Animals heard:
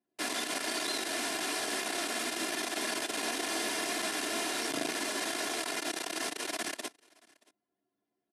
Hawaii Amakihi